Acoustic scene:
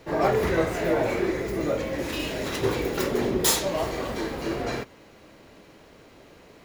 crowded indoor